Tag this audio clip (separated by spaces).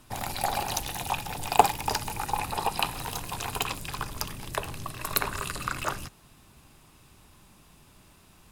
cooking domestic-sounds field-recording